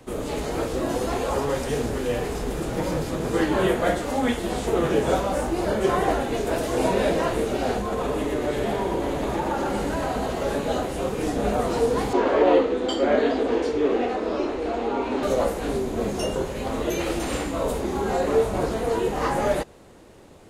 pub Vegas2
Atmosphere in the beer restaurant "Vegas" in the Omsk, West Siberia, Russia.
People drink and chatting and having fun, clinking glasses, dishes...
In the middle - clatter of plates and then ringing forks.
Recorded: 2012-11-16.
AB-stereo